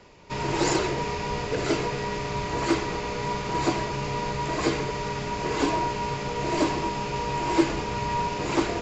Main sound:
slide rail